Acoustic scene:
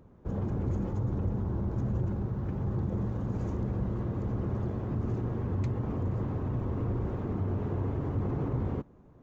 car